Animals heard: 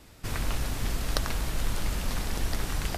Black-throated Green Warbler